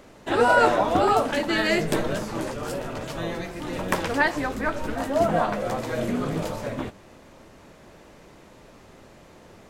Ambience diningroom
An ambiance from a dining room at my highschool.
diningroom, people, ambience